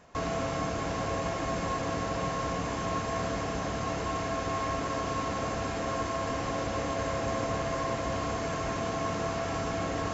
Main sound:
fan